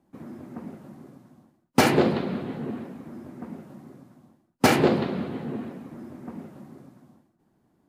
21 Gun Salute
1 Minute sample loop of a table slam (putting a cup on a steel table next to an iPod 5 microphone) and fireworks explosion field recording, Easter Saturday, Neutral Bay, Sydney, Australia.